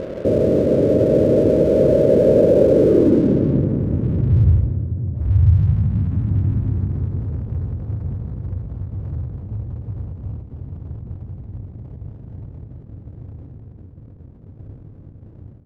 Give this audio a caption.
remix of "Eastern Whipbird 4X Slower" added by digifishmusic.
slow down, stereo fx, edit, delay, filter, reverb